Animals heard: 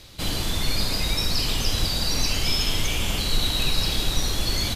Red-eyed Vireo, Tufted Titmouse, Winter Wren